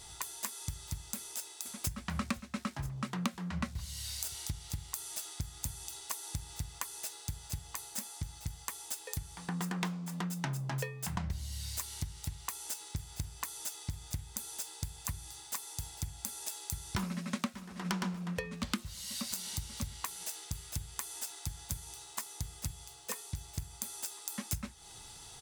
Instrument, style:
drum kit, latin